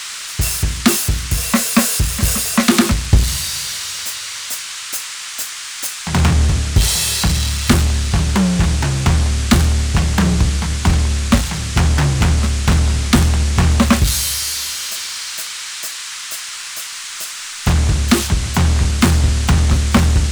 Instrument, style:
drum kit, pop